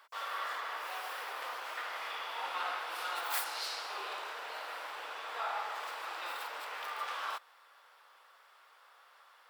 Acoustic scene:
subway station